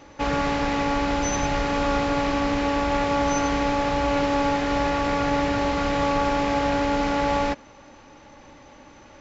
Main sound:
fan